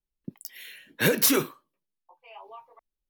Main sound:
sneeze